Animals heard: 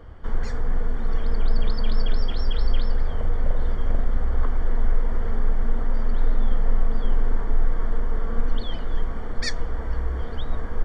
Hawaii Amakihi